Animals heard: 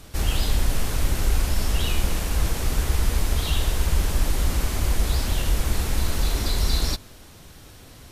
Ovenbird, Red-eyed Vireo